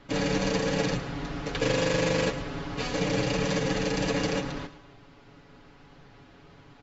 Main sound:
slide rail